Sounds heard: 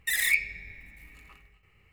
screech